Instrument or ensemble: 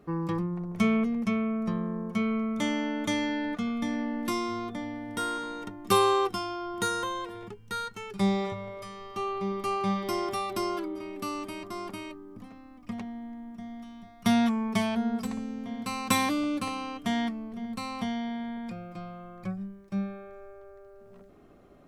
acoustic guitar